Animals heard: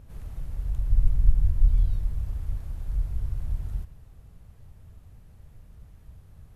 Hawaii Amakihi